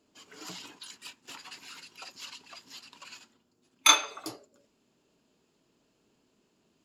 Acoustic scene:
kitchen